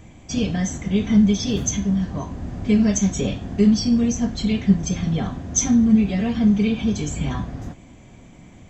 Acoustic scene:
bus